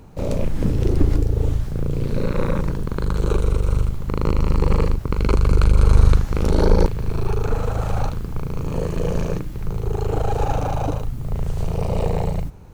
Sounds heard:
purr, cat, domestic animals and pets, animal